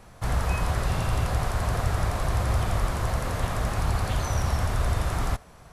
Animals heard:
Red-winged Blackbird